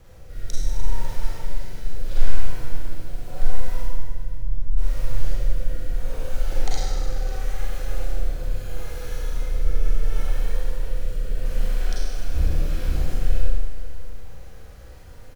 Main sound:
mosquito